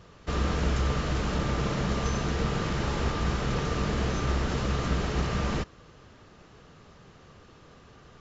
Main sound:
fan